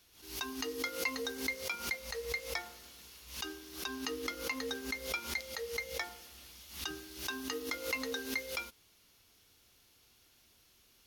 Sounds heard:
phone ringing, running water